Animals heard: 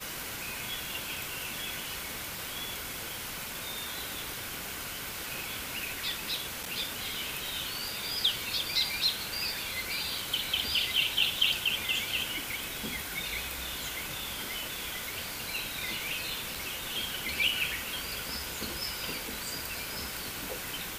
Little Bee-eater, Scarlet-chested Sunbird